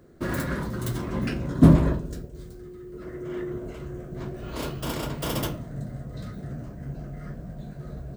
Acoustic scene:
elevator